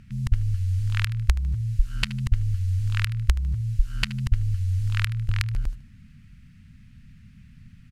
bassline with clicks e c 120bpm-13
basslin with clicks e c120bpm
acid, ambient, bass, bassline, bounce, club, dance, dub-step, electro, electronic, glitch-hop, house, loop, rave, seq, sequence, synth, synthline, techno, trance